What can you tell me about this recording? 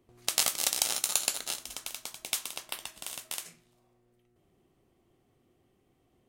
welder sparks good detail1 short weld
sparks, welder, detail, good